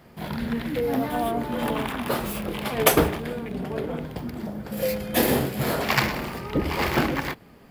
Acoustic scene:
cafe